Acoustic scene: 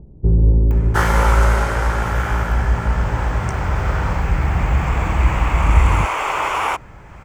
street